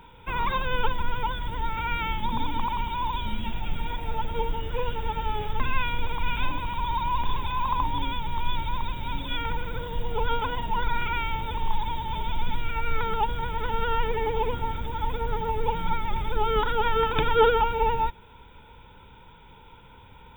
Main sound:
mosquito